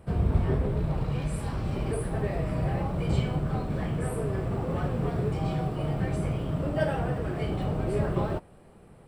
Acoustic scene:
subway